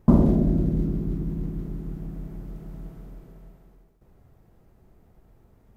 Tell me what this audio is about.
Lift Percussion 1
Metallic lift in Madrid. Rough samples
The specific character of the sound is described in the title itself.